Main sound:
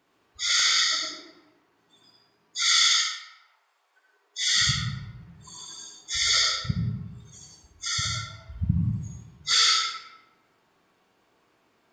sigh